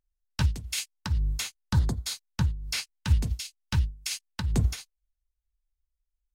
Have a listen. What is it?
Bobby 2 drums track
Drums track of Bobby 2 instrumental